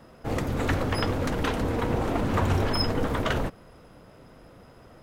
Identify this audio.
Recording of a watermill at an outdoors museum in Denmark. Recording is a close up recording of the grinder/rocks. Recording is of mill with and without grinding corn to flower. Sound of water, some voice and slow to fast grind.
old, mill, fieldrecording, watermill